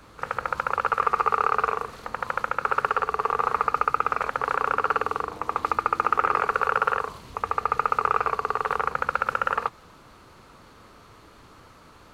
Night Time outside the students Residence at a Lake